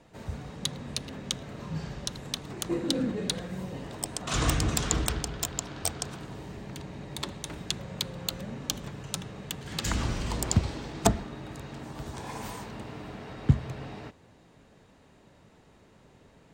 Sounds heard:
keyboard typing